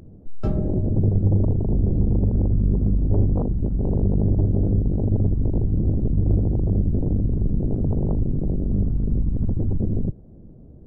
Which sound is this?
back to the tasting room
Dark and creepy sound made with Omnisphere 2 and Ableton.